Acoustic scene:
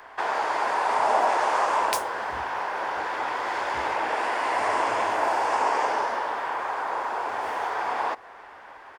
street